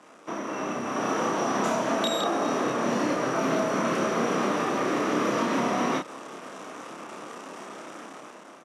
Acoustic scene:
subway station